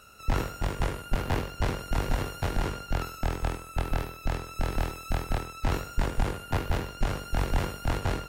Fight Music Synth Tense Loop
Quick Tense Synth Loop for Fight Scene.
ambient, battle, beat, digital, dnd, dragons, dungeons, dungeonsanddragons, electronic, epic, fantasy, fast, game, loop, music, podcast, rhythmic, rpg, scifi, synth, tense